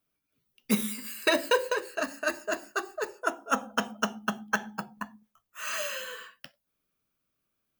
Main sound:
laughter